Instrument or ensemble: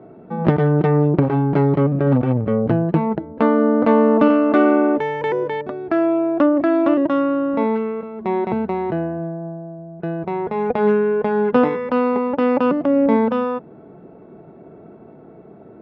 acoustic guitar